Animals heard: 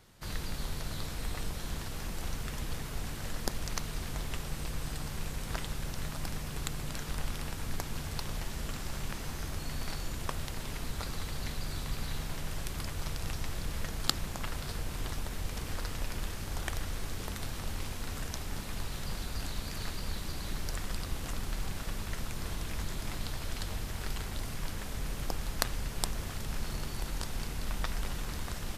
Black-throated Green Warbler, Ovenbird